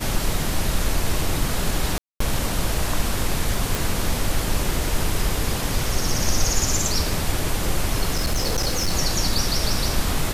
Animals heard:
Nashville Warbler, Northern Parula